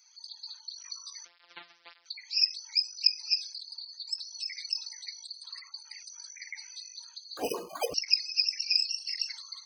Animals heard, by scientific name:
Dendropsophus minutus, Dendropsophus nanus, Phyllomedusa sauvagii, Physalaemus albonotatus, Pithecopus azureus, Scinax fuscovarius